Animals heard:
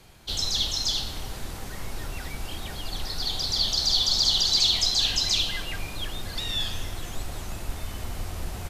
Blue Jay, Ovenbird, Swainson's Thrush